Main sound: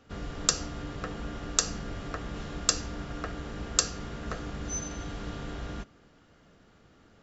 valve